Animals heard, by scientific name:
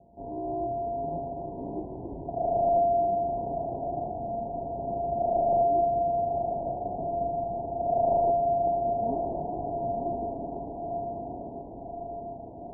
Rhacocleis germanica